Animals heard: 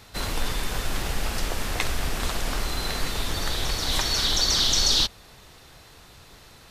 Black-capped Chickadee, Ovenbird